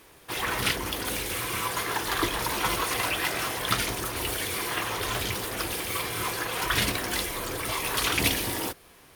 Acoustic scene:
kitchen